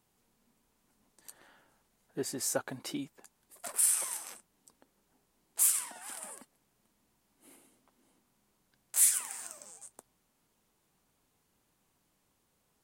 sucking teeth
suck, teeth